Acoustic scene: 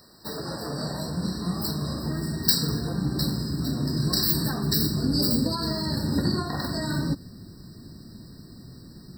restaurant